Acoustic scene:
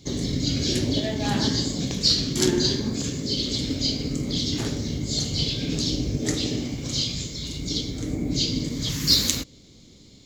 park